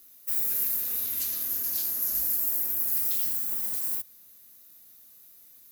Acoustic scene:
restroom